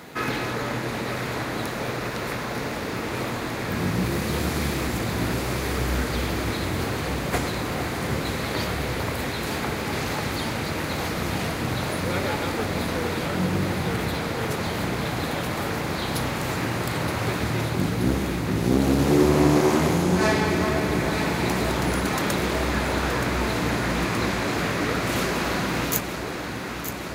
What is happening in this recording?
Stereo binaural recording of a busy city street in the middle of the day.
city, atmosphere, ambience, field-recording, traffic, street, binaural, stereo